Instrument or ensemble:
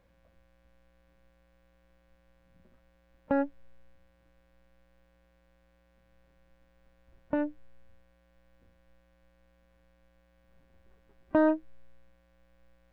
electric guitar